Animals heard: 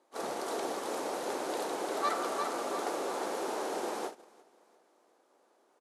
Canada Goose